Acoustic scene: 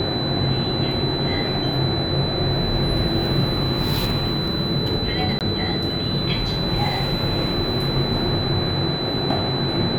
elevator